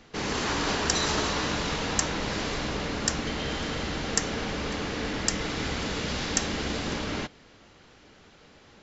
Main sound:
valve